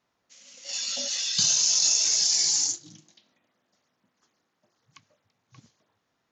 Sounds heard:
footsteps, running water